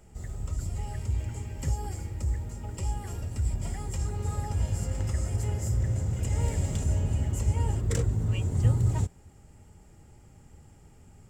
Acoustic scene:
car